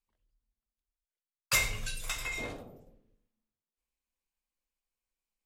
These are field-recordings of glass bottles breaking when thrown in a container.
The sounds were recorded with a Zoom field recorder and a cardoid microphone.